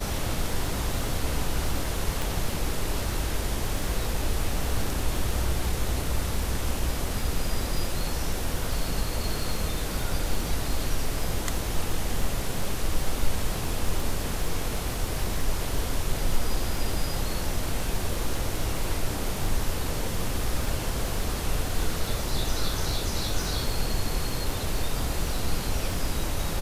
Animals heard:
American Crow, Black-throated Green Warbler, Ovenbird, Winter Wren